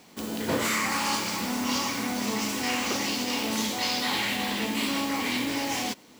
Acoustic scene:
cafe